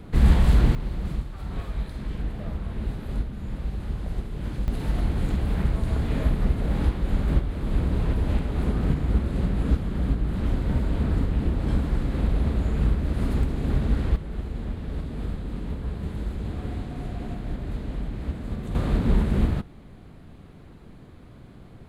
Borough - Borough Market